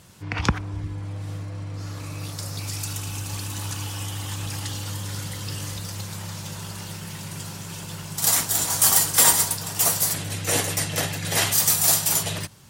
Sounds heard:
cutlery dishes, microwave, running water